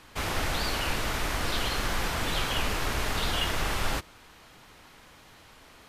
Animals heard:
Red-eyed Vireo